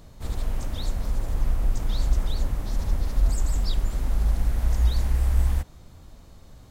0071 Birds and truck
Birds, truck starting and traffic
20120116
birds, korea, seoul, truck